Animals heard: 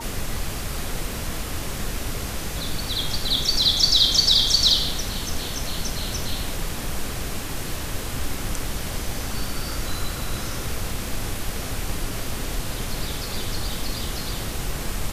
Black-throated Green Warbler, Ovenbird